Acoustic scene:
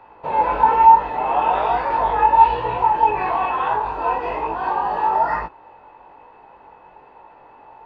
residential area